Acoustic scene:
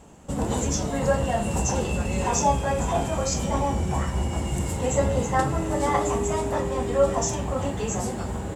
subway